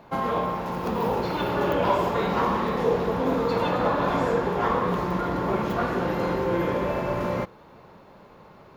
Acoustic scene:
subway station